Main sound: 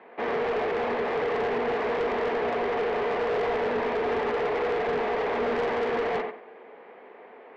fan